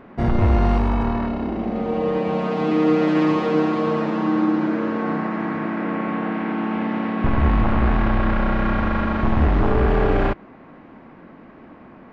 Haunting Music 1
approaching, beat, cracking, dark, evil, future, futureistic, futuristic, fx, glitch, haunted, haunting, idm, orchestral, piano, planetary, sound-effects, space, spacy, spook, spooky, star, stars, strings, threat, threatening, war